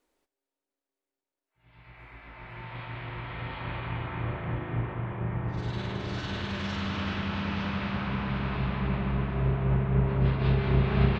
Stuttering sound made in Live just from home recordings of my hand scratching a microphone